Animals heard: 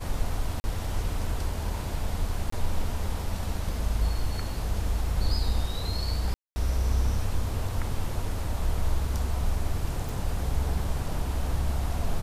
Black-throated Green Warbler, Eastern Wood pewee, Northern Parula